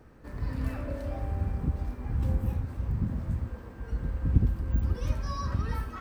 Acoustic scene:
park